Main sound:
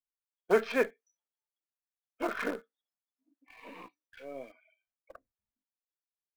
sneeze